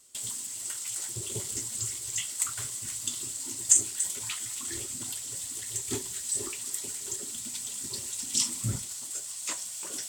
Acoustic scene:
kitchen